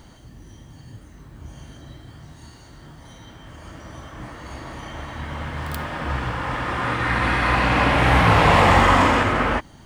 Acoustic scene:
street